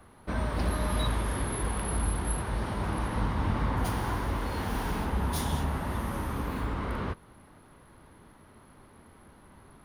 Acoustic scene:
street